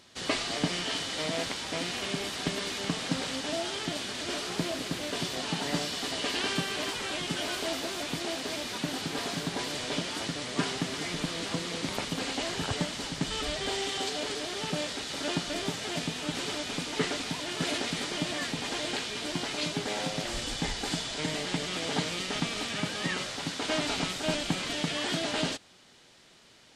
nyc loopable monowashjazz fountainperspective
Monophonic loop from ambiance recorded in Washington Square in Manhattan while a saxophonist and a drummer improvise and the fountain hosts strange modern art performers recorded with DS-40 and edited in Wavosaur.
fountain, jazz, monophonic, field-recording, washington-square, new-york-city